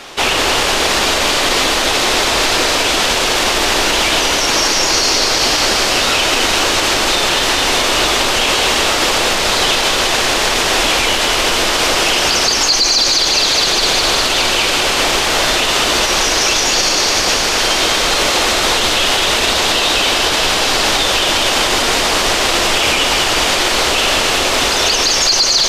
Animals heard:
Chestnut-sided Warbler, Red-eyed Vireo